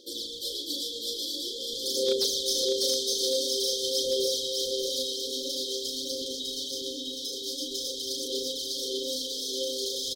Drone Synth Dark Dramatic Atmo Background Cinematic
Horror, Amb, Environment, Spooky, Ambient, Fantasy, Scary, Ambiance, Dark, Thriller, Drone, Sound, Dramatic, Film, Strange, Synth, Background, Sci-Fi, Atmosphere, Atmo, Sound-Design, Action, Cinematic, Ambience, Movie, Creepy